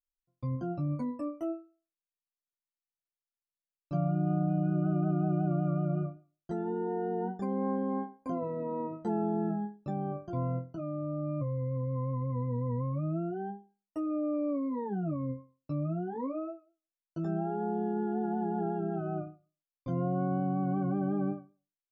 Rugrats synth sounds
This is a wave of some sounds that remind me of what sound design for the rugrats cartoon backing music. I made the sounds using an fm synthesis patch on the iOS application "addictive synth" on my iPod touch and recorded the audio within the app. No post-processing was done to the audio.
Addictive, dx7, fm, Rugrats, synth